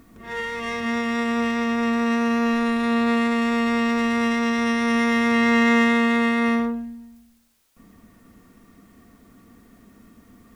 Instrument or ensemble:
cello